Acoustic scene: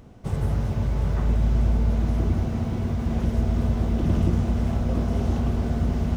bus